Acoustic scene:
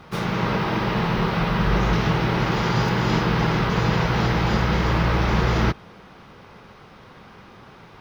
elevator